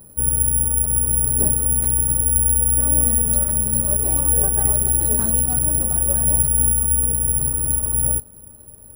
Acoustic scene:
bus